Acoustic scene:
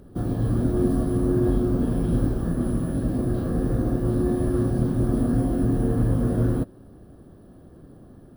elevator